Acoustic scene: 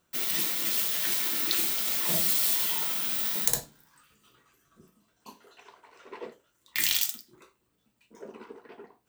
restroom